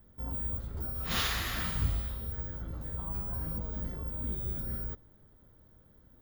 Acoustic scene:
bus